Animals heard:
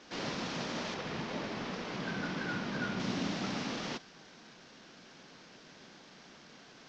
Long-tailed Manakin